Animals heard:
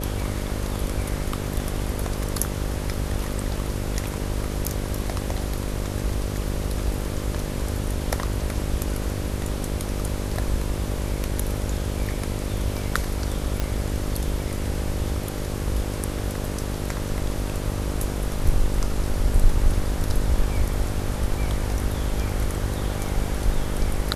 Northern Cardinal